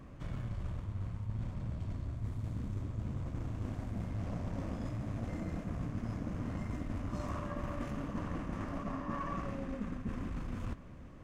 train-by1
Street noise of Coolidge Corner with a T train passing by.Recorded using 2 omni's spaced 1 foot apart.
boston, mbta, subway